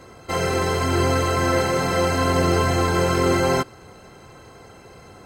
Made from synthetic and natural sounds. Vocal mixed with orchestral sounds.